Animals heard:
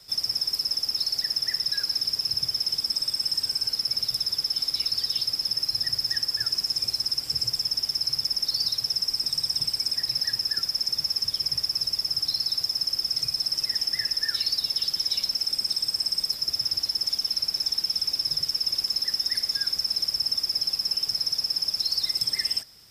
Fork-tailed Drongo, Red-chested Cuckoo